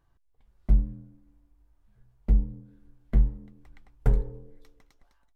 Bassy Tire Hit
Stomping on a large tire in boots
kick, hard